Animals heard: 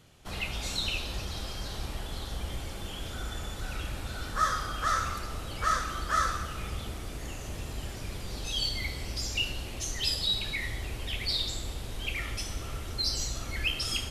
American Crow, Gray Catbird